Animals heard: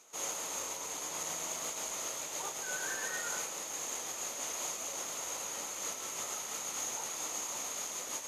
Long-tailed Manakin